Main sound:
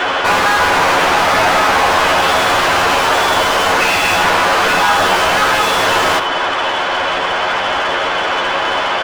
truck